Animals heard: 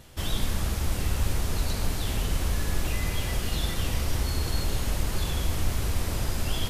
Black-throated Green Warbler, Blue-headed Vireo, Hermit Thrush